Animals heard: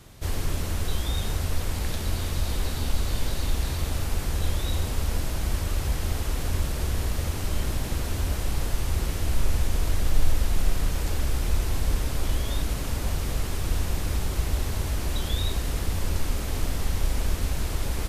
Ovenbird, Yellow-bellied Flycatcher